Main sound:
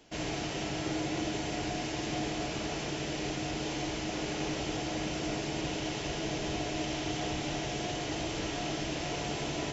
fan